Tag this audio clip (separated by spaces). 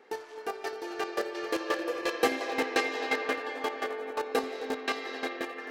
kim idm asian ambient melody